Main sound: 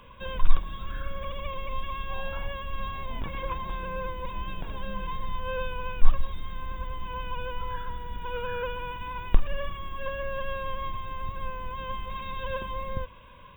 mosquito